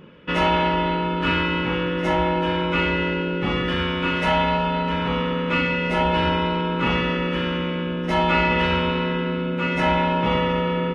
bec bells pealing cropped
four-bell tower at Bethesda Church, Saratoga Springs NY USA - electronic control rings the bells at random. Long tail fade to silence at the end. SM58 up in the tower to Behringer USB interface to Audacity, trimmed and amplified.
ringing, bells, church, pealing